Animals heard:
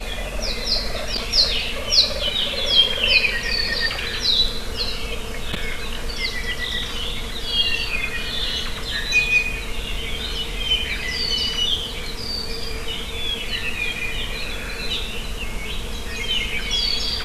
Apapane